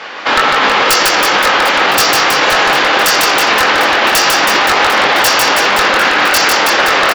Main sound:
valve